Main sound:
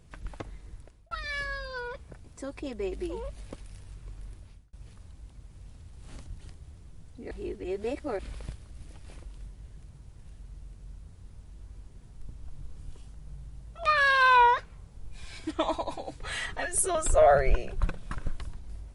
cat meow